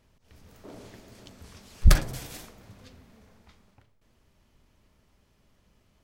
We captured the sound of throwing a flyer into the trash bin located in the entry of the upf poblenou library. We can hear how the paper hits the boundaries of the bin and then the sound of the friction with the plastic bag. The recording was made with an Edirol R-09 HR portable recorder.
campus-upf, crai, dustbin, garbage, junk, library, trash, upf, UPF-CS14